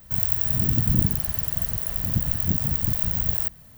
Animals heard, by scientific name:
Conocephalus dorsalis